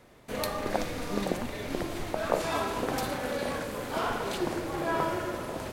city walla bicycles shouting netherlands 001
Zoom H4n X/Y recording of city ambience in the Netherlands
people, holland, soundscape, field-recording, street, general-noise, bicycles, ambience, ambient, dutch, cars, netherlands, walla, city, town, shouting, traffic